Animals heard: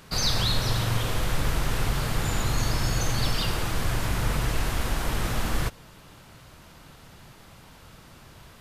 Brown Creeper, Eastern Wood pewee, Louisiana Waterthrush